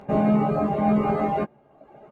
Granular processed piano